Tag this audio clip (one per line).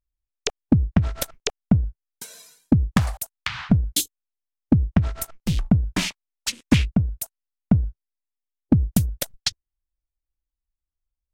atmos
ambient
Loop
soundtrack
ambience
cool
atmosphere
soundscape